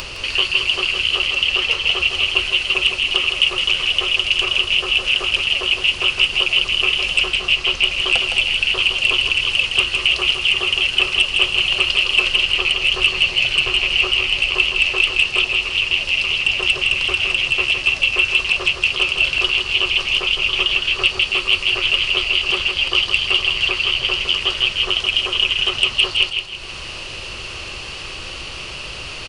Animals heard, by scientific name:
Boana faber, Physalaemus cuvieri, Sphaenorhynchus surdus